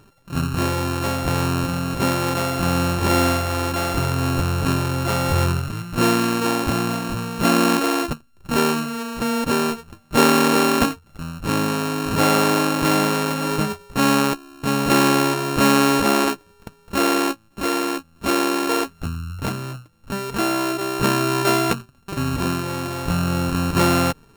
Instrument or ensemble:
acoustic guitar